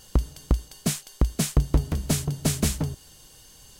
More drum loops made freeware drum machine with temp indicated in tags and file name if known. Some are edited to loop perfectly.
loop, bpm, 85, drum